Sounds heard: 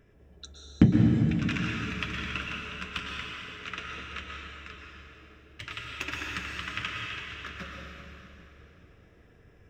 keyboard typing